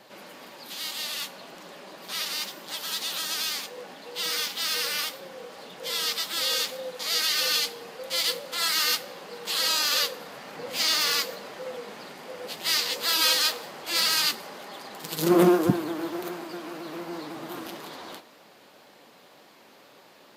Bumblebee flowers noises
The sound of a bumblebee foraging
rose, insect, Bumblebee, wings, noises, gargen, botanical, foraging, plants, fun, flowers, forage, wing